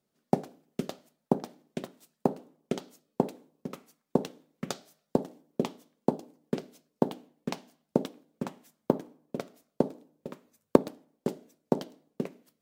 01-16 Footsteps, Tile, Female Heels, Medium Pace
Female in heels walking on tile